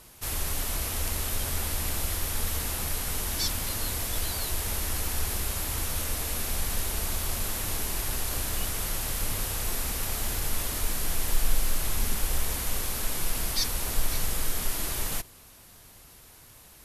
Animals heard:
Hawaii Amakihi